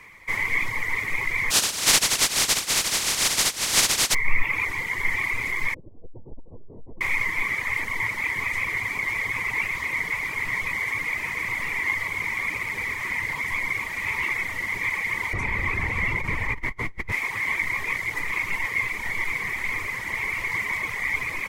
Frogs at Alsea River
Frogs at night time. Many thanks for lsitening!
night-sounds, ambiance, animal-sounds, nature, field-recording, frogs